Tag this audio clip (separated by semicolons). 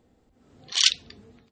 Sticks; Table